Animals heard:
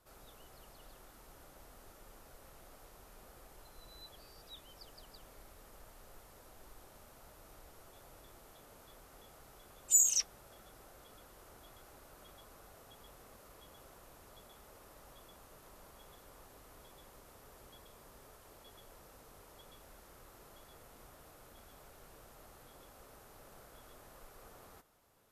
American Robin, White-crowned Sparrow